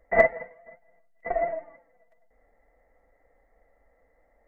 voice-like soundtaken from vectrave an experimental virtual synthesizer by JackDarkthe sound was heavily processed with a multieffects chain[part of a pack called iLLCommunications]
future, soundtrack, space, soundeffect, vintage, lab, analog, commnication, funny, movie, oldschool, signal, effect, vocoder, sci-fi, computing, synth, digital, retro, film, synthesizer, data, talbox, scoring, cartoon, info, soundesign, voice, spaceship, fx